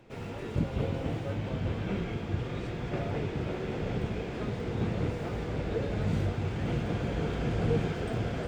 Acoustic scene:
subway